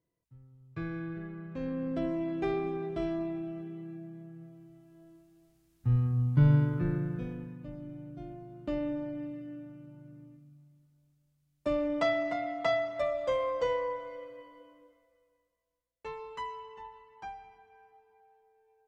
Me testing the plugins on the input channel signal. I am doodling on my Alesis through a UB802 mixer and a reverb VST. I wanted to see how dynamics affected output signal.